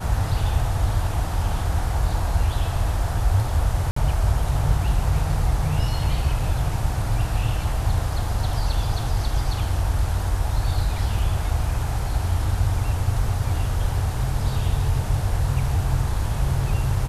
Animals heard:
Eastern Wood-Pewee, Great Crested Flycatcher, Ovenbird